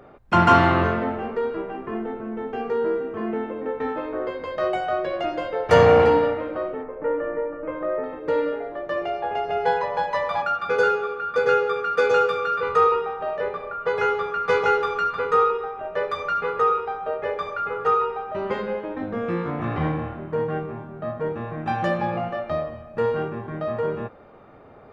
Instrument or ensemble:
solo piano